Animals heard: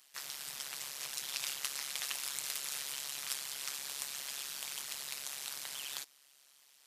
Red-eyed Vireo